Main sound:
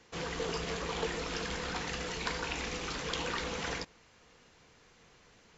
pump